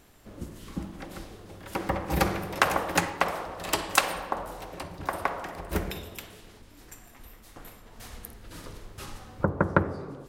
Opening, closing, knocking and locking the door. Recorded with Zoom H1 build-in stereo mic.
close, knock, lock, open, stereo